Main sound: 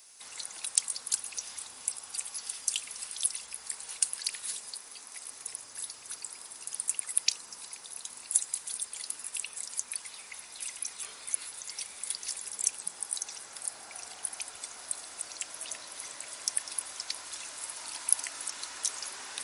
rain